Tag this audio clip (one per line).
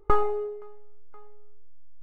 reaktor
electronic